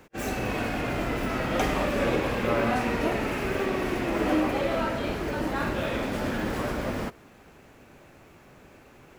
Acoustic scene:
subway station